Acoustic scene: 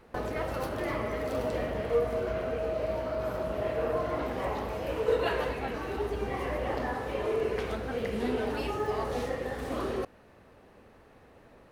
subway station